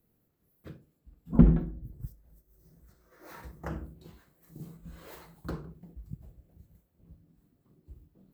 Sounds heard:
wardrobe drawer open close